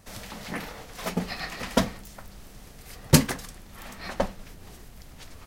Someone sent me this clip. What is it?
more throwing
another recording of a rock or stone being thrown in a london house (outside)